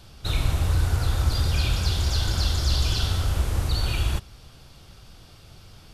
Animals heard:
American Crow, Ovenbird, Red-eyed Vireo